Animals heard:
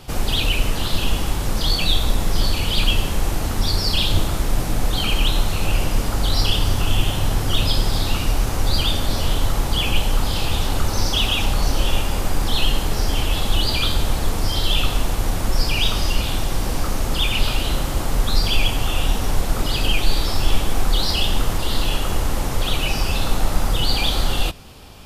Red-eyed Vireo